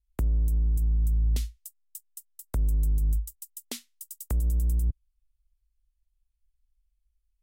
dark hip hop trap drums
a dark hip hop drum-loop made using FL Studio's Fruity Drumsynth Live (analog modelling drum synthesizer), using FL Studio as my host DAW.
bassy, beat, drill, drum, drum-loop, electronic, hip-hop, loop, low-end, raw, rhythm, south, swag, trap